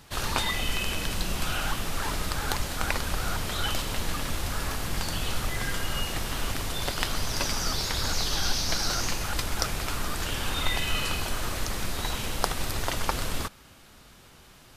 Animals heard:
Black-throated Blue Warbler, Chestnut-sided Warbler, Unknown, Wood Thrush